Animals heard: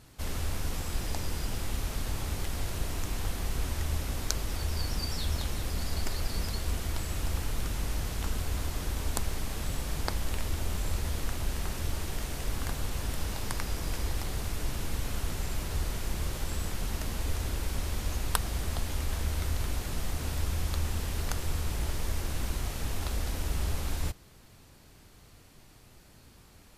Yellow-rumped Warbler